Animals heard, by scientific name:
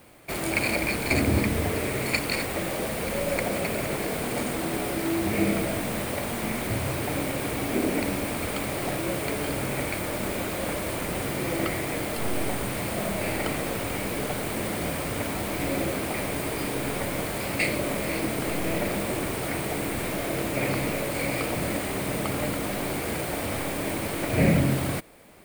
Poecilimon hamatus